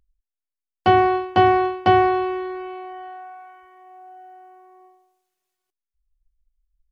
F Sharp Piano Sample
piano, sharp